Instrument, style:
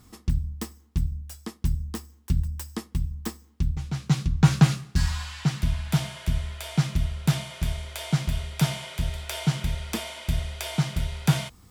drum kit, latin